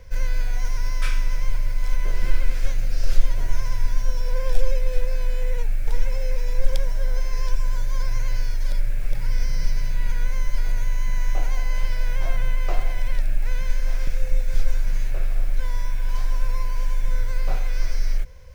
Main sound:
mosquito